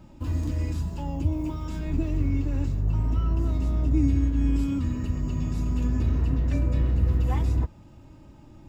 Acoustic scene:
car